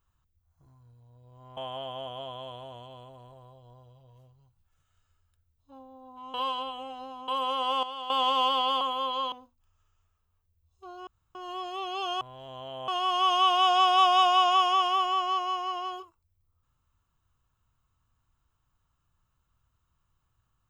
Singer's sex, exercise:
male, long tones